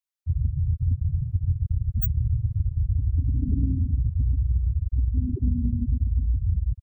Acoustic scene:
bus